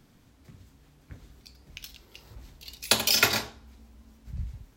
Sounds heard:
footsteps, keychain